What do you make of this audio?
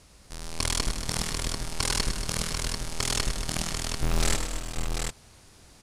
check your volume! Some of the sounds in this pack are loud and uncomfortable.
A collection of weird and sometimes frightening glitchy sounds and drones.
The power's out and all systems are offline, then the emergency backup program flickers into life.
Created in audacity by importing a bmp file into audacity as raw data
audacity, buzz, computer, data, glitchy, machine, raw, robot, science-fiction